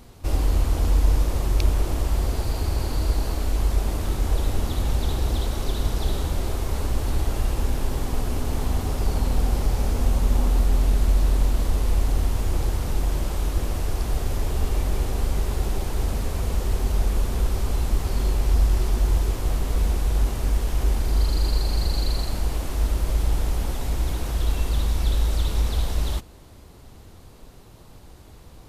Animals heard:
Black-throated Blue Warbler, Ovenbird, Pine Warbler